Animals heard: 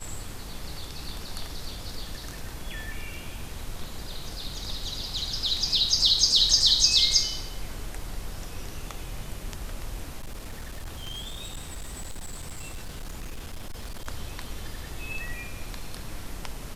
Black-and-white Warbler, Black-capped Chickadee, Black-throated Blue Warbler, Ovenbird, Wood Thrush